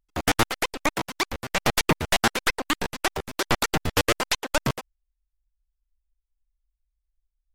Arpio5 Synth Arpeggiator